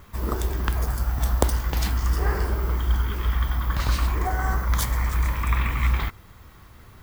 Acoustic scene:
park